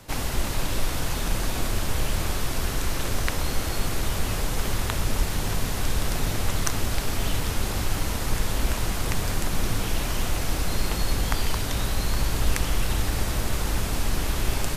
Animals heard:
Black-throated Green Warbler, Eastern Wood pewee